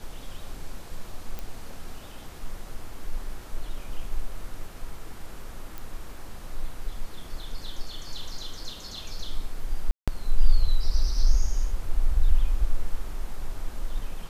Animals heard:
Black-throated Blue Warbler, Ovenbird, Red-eyed Vireo